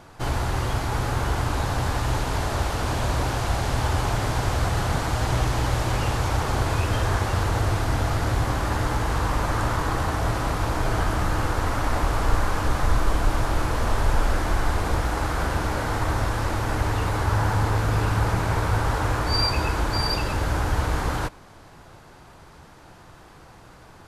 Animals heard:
American Robin, Blue Jay